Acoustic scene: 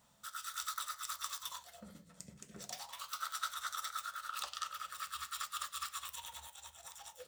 restroom